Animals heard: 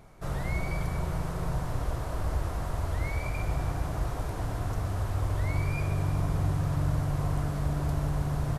Great Crested Flycatcher